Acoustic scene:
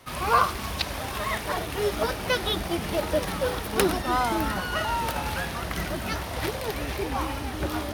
park